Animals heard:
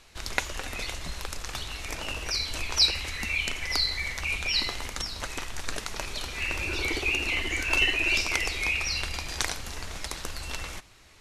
Red-billed Leiothrix, Warbling White-eye